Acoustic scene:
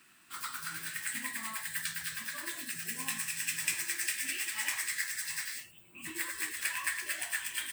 restroom